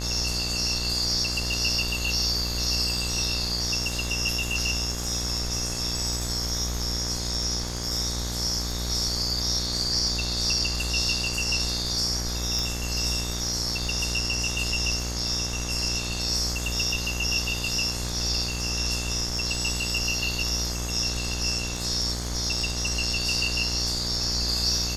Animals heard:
Little Tinamou